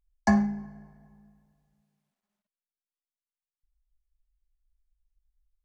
Metal Timbale 013
drum, god, home, kit, pack, record, timbale, trash